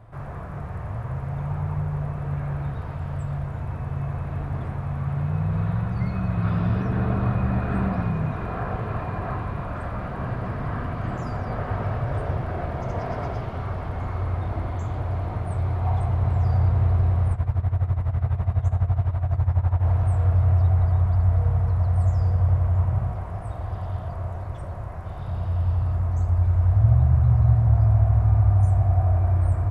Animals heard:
American Goldfinch, Black-capped Chickadee, Mourning Dove, Northern Cardinal, Red-winged Blackbird, Tufted Titmouse, unidentified bird